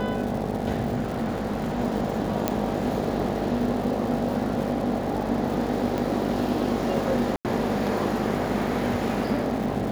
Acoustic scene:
subway station